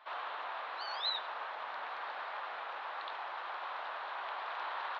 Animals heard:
Hawaii Amakihi